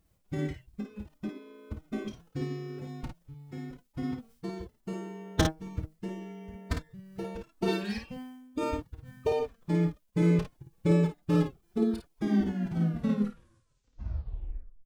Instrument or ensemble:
acoustic guitar